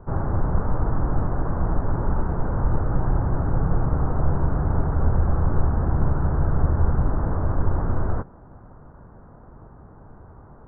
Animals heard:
Black-throated Green Warbler, Red-eyed Vireo